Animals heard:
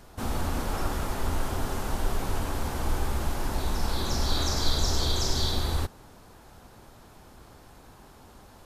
Ovenbird